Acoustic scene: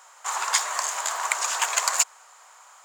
park